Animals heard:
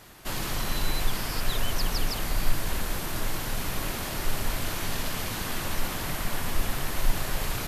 White-crowned Sparrow